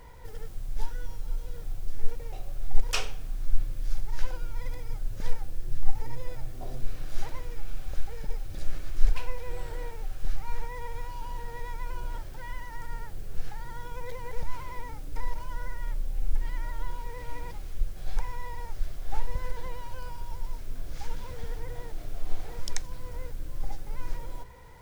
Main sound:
mosquito